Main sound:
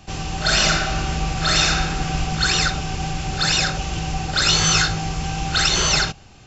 slide rail